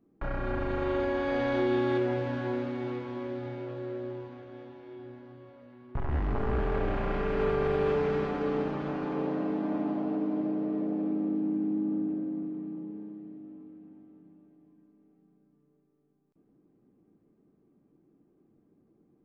Haunting Music 1
approaching, beat, cracking, dark, evil, future, futureistic, futuristic, fx, glitch, haunted, haunting, idm, orchestral, piano, planetary, sound-effects, space, spacy, spook, spooky, star, stars, strings, threat, threatening, war